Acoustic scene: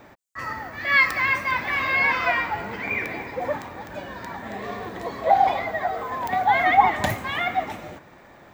residential area